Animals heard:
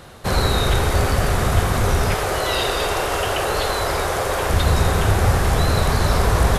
Eastern Phoebe, Red-winged Blackbird